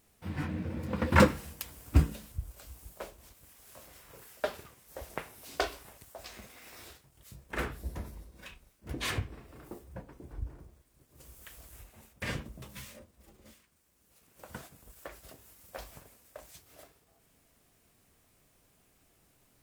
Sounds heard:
footsteps, wardrobe drawer open close